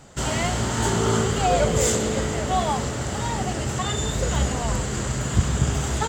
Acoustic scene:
street